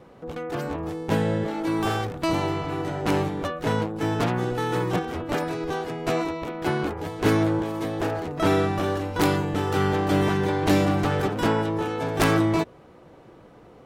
All You Wanted loop
Recorded using Digitech JamMan Solo looping pedal. Electric/acoustic guitar and keyboard both plugged in. Layed down base track and then just played around, layering different tones.
Faster pace with driving melody. Recorded using looping pedal and guitar.
melody, original, guitars, guitar, loop